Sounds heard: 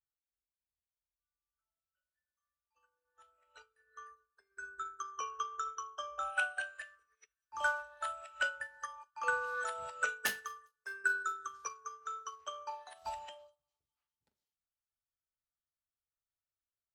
footsteps, light switch, phone ringing